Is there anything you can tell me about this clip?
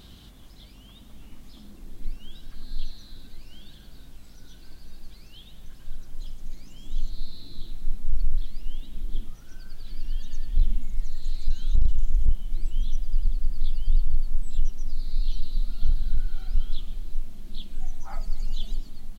Village at morning
recorded outside of village in Czech republic by Audiotechnica condeser mic.
birds, dog, domestic, enviroment, life, morning, nature, outside, roster, street, village